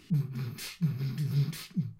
Loop2 008 Nasal (approx120bpm)
I recorded myself beatboxing with my Zoom H1 in my bathroom (for extra bass)
This is a nasal beat. Don't know the exact bpm but is very close to 120 (slightly over).